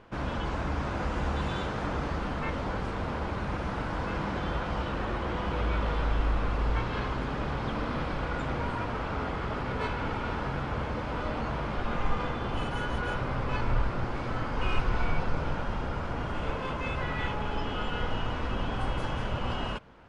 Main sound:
horn honk